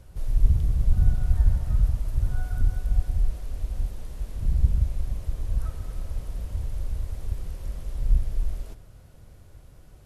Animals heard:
Canada Goose